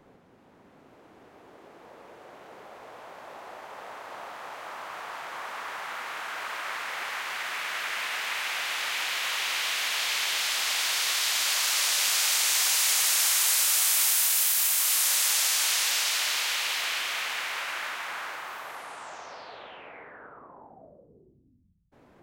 Lunar Uplifter FX 2
For house, electro, trance and many many more!
lunar, uplifter